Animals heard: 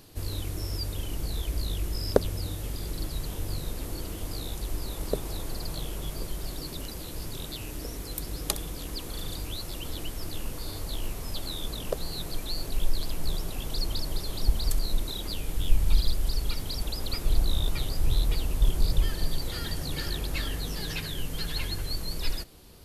Erckel's Francolin, Eurasian Skylark, Hawaii Amakihi